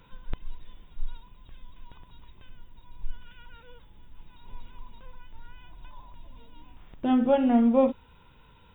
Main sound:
mosquito